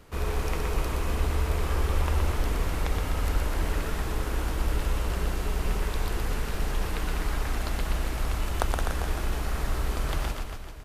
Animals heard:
Red-winged Blackbird